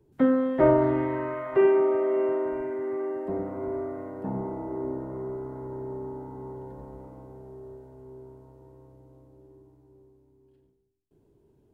Short Piano Intro 4
Short simple Piano intro for various use in movies and games. You can find more like these in my pack "Piano Intros"
;) Thank you!
Tascam, Keys, Field-recorder, Beautiful, film, cinematic, movie, Ambiance, Background, recording, game, audacity, Piano, Short-film, music, dramatic, Tascam-DR40